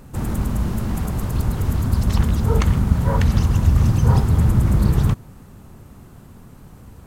Ambience Mountain Outdoor Mirador Torrebaro
Mountain Ambience Recording at Mirador Torre Baro, August 2019. Using a Zoom H-1 Recorder.
Crickets, Mountain, MiradorTorreBaro, Wind